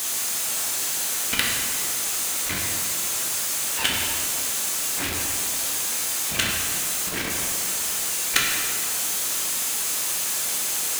Plastic CD case opening and closing
This is merely the sound of a CD case opening and closing (if anyone is interested, it was the CD for the ending theme of the Cross Ange anime, sung by Eri Kitamura, though that doesn't change the sound...)
This kind of snapping sound can also be used for little things opening and closing. I used this sound for a medicine cabinet sound at one point.